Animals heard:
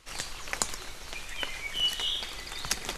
Apapane